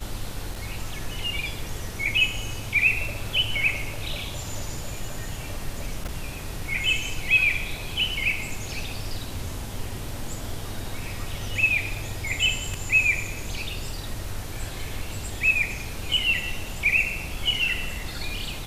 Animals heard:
American Robin, Black-capped Chickadee, Swainson's Thrush